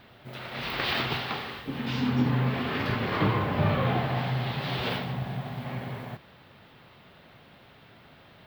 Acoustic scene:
elevator